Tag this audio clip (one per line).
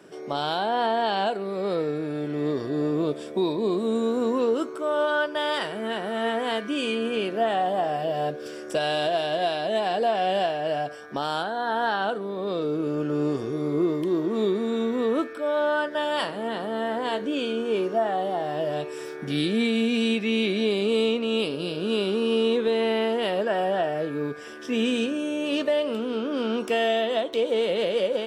carnatic
compmusic